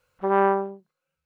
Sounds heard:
brass instrument, musical instrument, music